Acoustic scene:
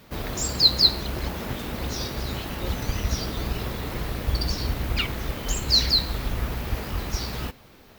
park